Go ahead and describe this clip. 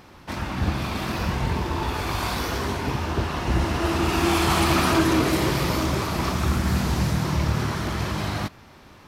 Audio grabado en la cra 30 3pm